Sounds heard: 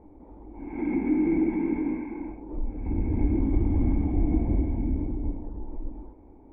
breathing, respiratory sounds